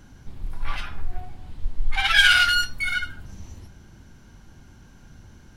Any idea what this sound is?
Rueda oxodada y hamacas
Sonido de robot viejo y destartalado andando.
Solo para carcaza, no motor.
24-48
robot-movement, Robot, motion